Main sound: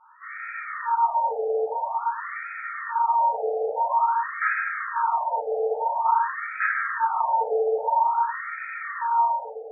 valve